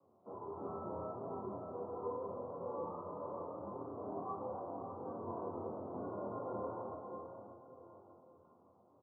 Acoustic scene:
subway station